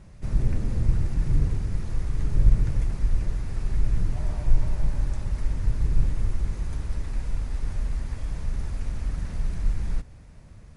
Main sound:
bird chirp